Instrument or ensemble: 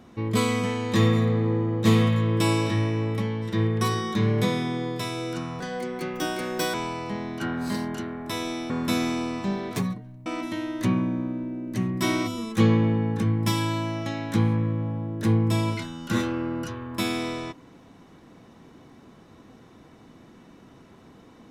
acoustic guitar